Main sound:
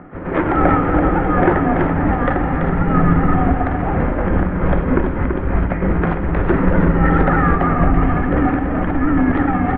mosquito